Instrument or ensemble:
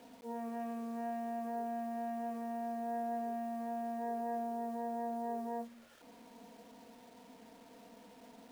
baroque bass recorder